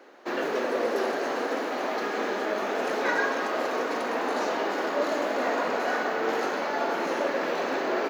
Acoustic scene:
crowded indoor